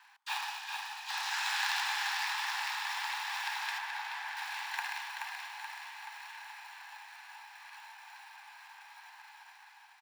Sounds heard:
hiss